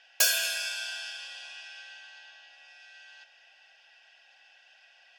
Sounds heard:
hi-hat, cymbal, percussion, musical instrument, music